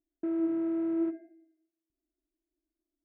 Alarm-01-Long
Alarm to use with a loop